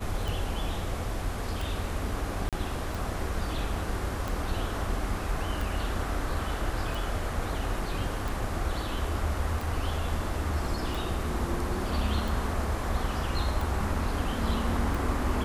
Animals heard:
Red-eyed Vireo